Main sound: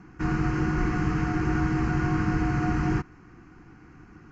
valve